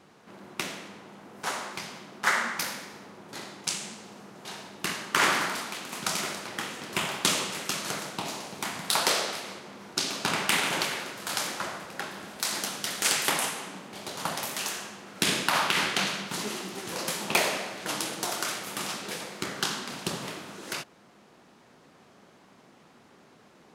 Slapping, ShangART, BMspace, Art Taopu, Shanghai, China
Monganshan, Shanghai, improvisation, percussion, clap, Chinese, hand, smack, whack, ShangART, impact, hit, finger, jive, China, sound, slap, performance, Taopu, BMspace, slapping, hands, clapping, field-recording, workshop, Art, percussive